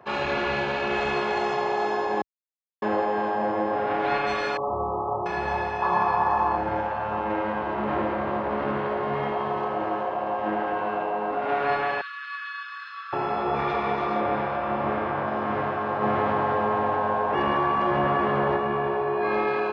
Intro or Melody for a melancholic Track ... In the full Track i planned to play some other Instruments like a bell or sweet Synth Piano ... Same Trackelement like the
Created with Absynth 5 as a combination of Pads and a Pitchbend Effect... Saturated, Compressed and Excited ...